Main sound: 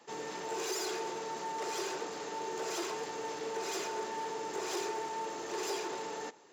slide rail